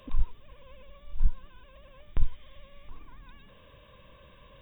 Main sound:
mosquito